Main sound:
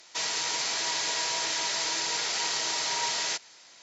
fan